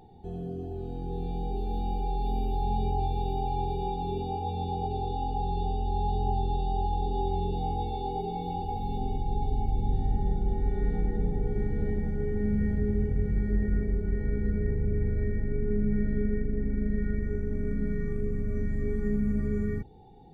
Massive Zebra Drone
A low, evolving drone with a minor second motif, synthesized in Zebra and Massive
massive, zebra, low, minor-second, deep, ambient, evolving, soundscape, drone, space